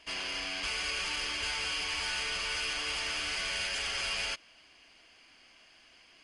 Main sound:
guitar